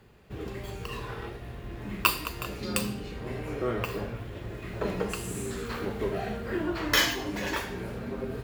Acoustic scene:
restaurant